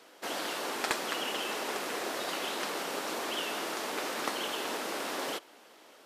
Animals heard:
Red-eyed Vireo